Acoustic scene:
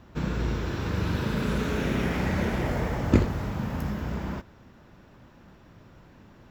street